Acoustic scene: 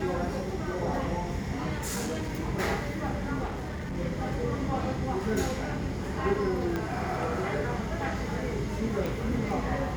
crowded indoor